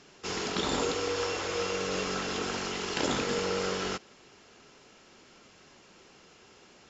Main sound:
pump